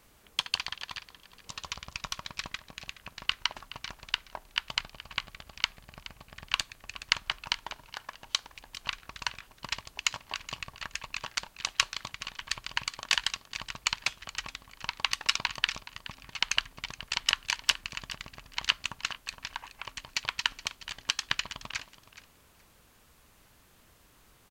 Sound made by a game controller